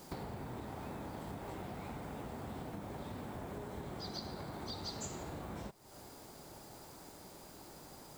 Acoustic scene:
park